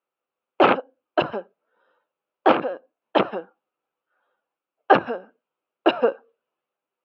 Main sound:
cough